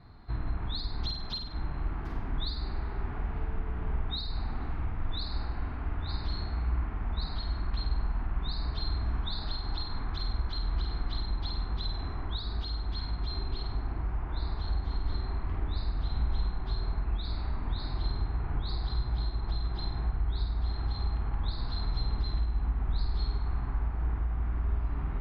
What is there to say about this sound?
Crazy Loud bird, next to the Highway Peripherique in Paris France
n.b. this is a BINAURAL recording with my OKM soundman microphones placed inside my ears, so for headphone use only (for best results)